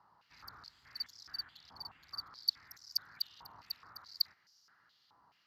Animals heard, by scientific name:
Gryllus veletis